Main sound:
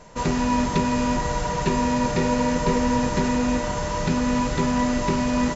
slide rail